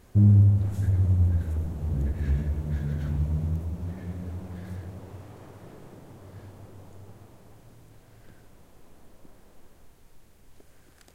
KELSOT36 dune slide with pitch change
Booming sound created via an avalanche on Kelso Dunes.
boom, california, droning, dunes, field-recording, mojave-desert, musical, sand, singing, usa